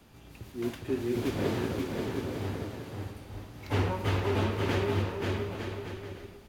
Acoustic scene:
restaurant